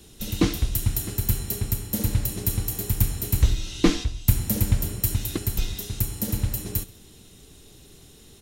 sytherapie jazz hats 5
jazzy loop with hihats and cymbal
cymbal, hihat, jazz, loop